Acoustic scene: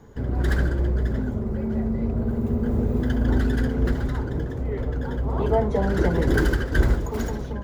bus